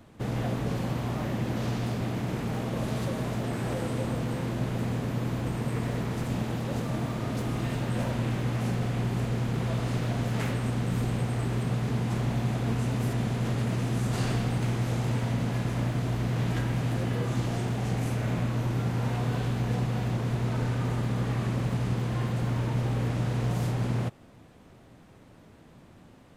For most of this recording, my girlfriend and I were in the meat section so for most of this recording the sound is dominated by the sound of the refrigerators in addition to the cart and customer ambience.
Nice sound of a cart passing at 0:50.
At 3:31, my girlfriend and I start heading away from the meat section; by 4:15, refrigerator sound starts to fade until the last 30 seconds or so of the recording is mostly supermarket ambience without the refrigerator sound.
ambient, ambiance, atmosphere, supermarket, field-recording, background, soundscape, ambience, background-sound